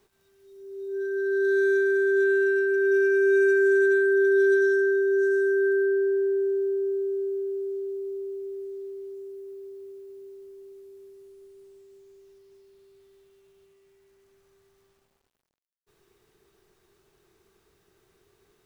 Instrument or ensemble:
vibraphone